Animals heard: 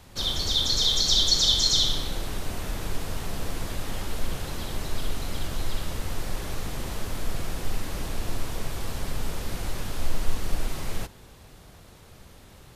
Ovenbird, Red Crossbill